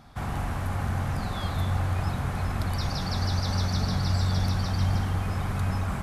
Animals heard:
Red-winged Blackbird, Swamp Sparrow